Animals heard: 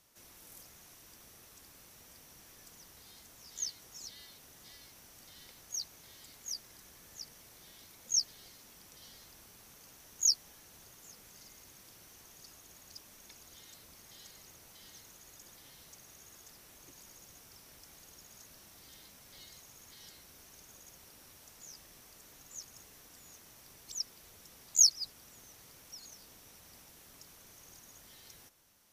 Egyptian Goose, Western Yellow Wagtail